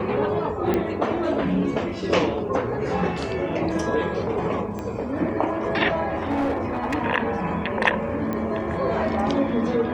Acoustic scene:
cafe